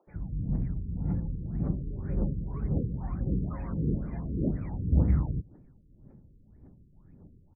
130406 london bakerstreettubestation platform
atmo on a platform of the baker street tube station in london, a train is arriving.
recorded with a zoom h-2, mics set to 90° dispersion.